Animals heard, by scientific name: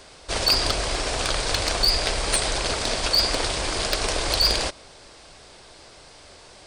Adenomera marmorata